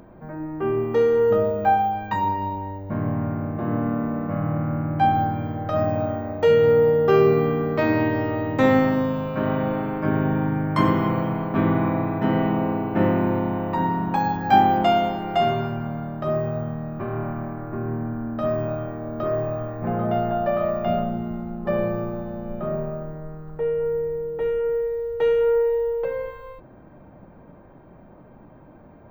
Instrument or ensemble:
solo piano